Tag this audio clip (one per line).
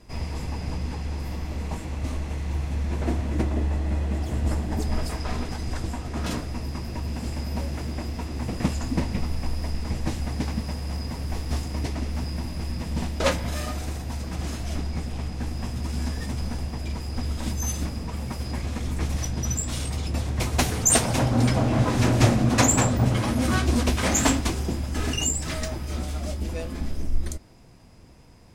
soundscape
impact
thailand
thai
metal
transport
noise
atmosphere
field-recording
transportation
screech
squeaking
ambient
grinding
train
ambience
tension
industrial